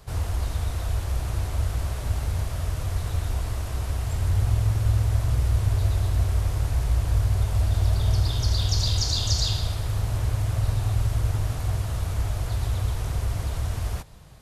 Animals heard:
Ovenbird